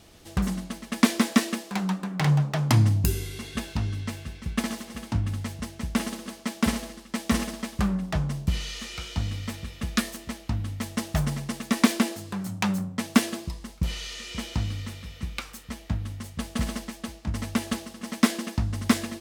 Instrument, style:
drum kit, latin